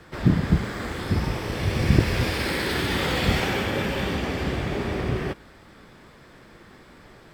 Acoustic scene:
street